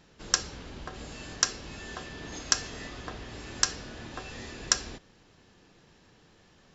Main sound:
valve